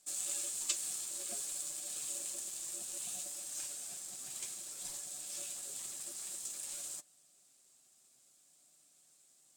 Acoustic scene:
kitchen